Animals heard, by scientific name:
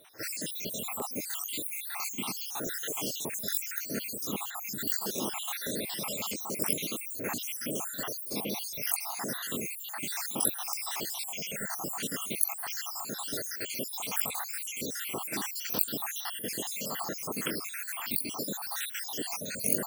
Barbitistes ocskayi